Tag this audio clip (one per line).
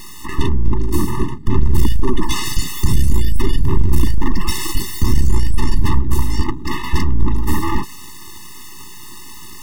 techno
rhythm
step
110
loop
Jiggerwurst
bpm
club
rock
beat
hip
Drum
jazz
edm
hydrogen
dub
rap
trap
hop
music
house